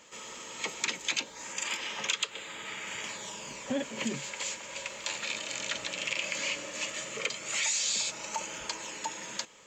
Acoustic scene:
car